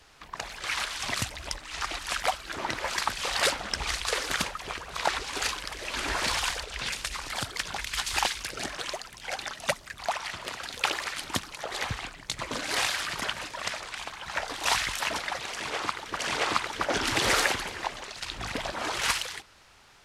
Askeleet vedessä / Footsteps, wading, walking in the water, puddle, slush
Kahlausta vedessä, lätäkössä, loskassa.
Paikka/Place: Suomi / Finland / Espoo, Luukki
Aika/Date: 22.04.1969
Tehosteet, Yleisradio, Vesi, Water, Footsteps, Slush, Suomi, Soundfx, Wet, Yle, Walk, Finnish-Broadcasting-Company, Askeleet, Finland, Kahlaus, Wading, Field-recording, Loska, Wade, Walking